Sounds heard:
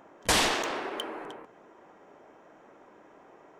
gunshot and gunfire, explosion